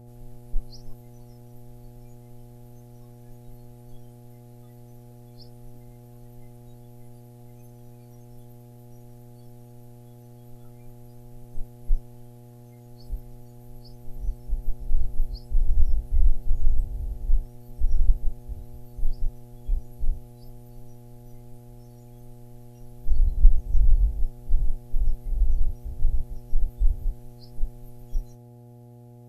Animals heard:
American Pipit